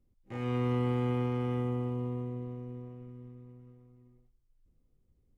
Cello - C3 - bad-dynamics
Part of the Good-sounds dataset of monophonic instrumental sounds.
instrument::cello
note::C
octave::3
midi note::36
good-sounds-id::4344
Intentionally played as an example of bad-dynamics
C3, cello, good-sounds, multisample, neumann-U87, single-note